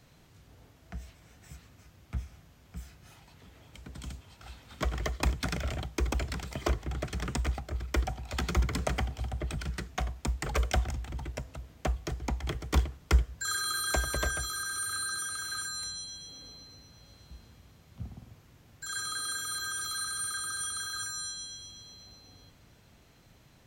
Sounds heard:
keyboard typing, phone ringing